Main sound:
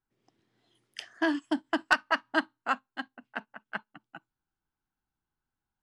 laughter